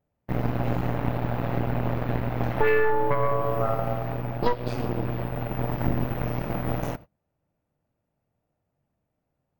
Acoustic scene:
elevator